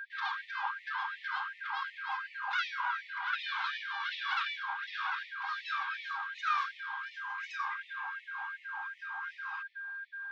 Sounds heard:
gull and seagull, crow, bird, wild animals, animal